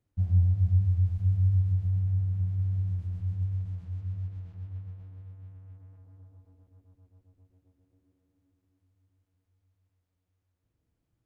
giant dog I
The original source of this sound is a record of a dog bark, transposed and heavily processed. A bit of crossover distortion gave it a "synthetic feeling". The sound was recorded with a Tascam DR100 and the processing was done with Audacity.